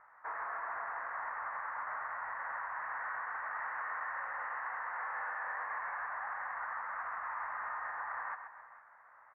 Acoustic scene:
street